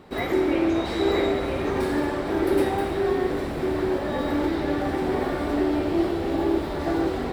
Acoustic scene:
subway station